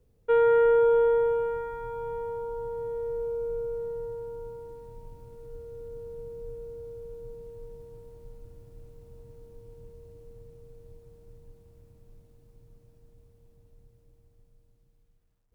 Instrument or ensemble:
grand piano